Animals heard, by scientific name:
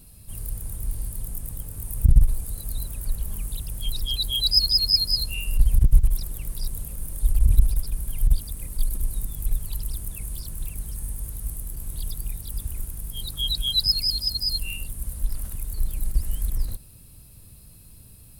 Decticus verrucivorus